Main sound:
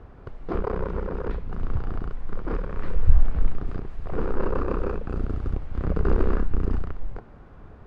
cat meow